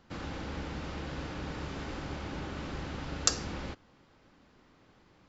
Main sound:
valve